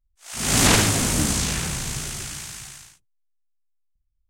Electro Hit 02
I made this sound with Sound Forge Audition Studio and Reaper. This is one of four sounds which you can use as Lightning Spell or anything with electricity in your game.